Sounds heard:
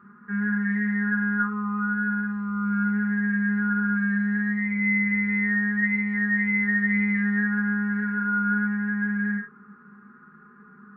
singing, human voice